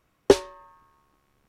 Rim shot low snap 1
another rim shot on my snare with snap on.
snare, live, hit, snap, drums, recording